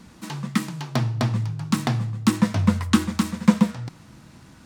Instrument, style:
drum kit, funk